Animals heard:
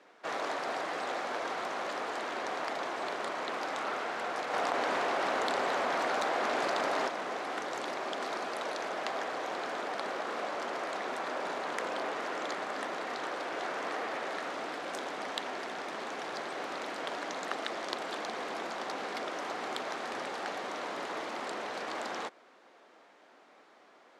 Black-capped Chickadee